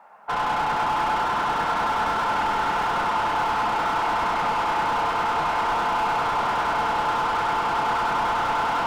A mono recording of an analogue timed switch running. Loopable. Contact mic > Sony PCM-10